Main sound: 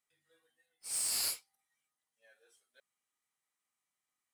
sniff